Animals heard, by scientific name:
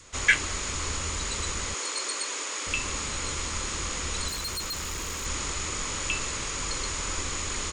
Boana bischoffi, Sphaenorhynchus surdus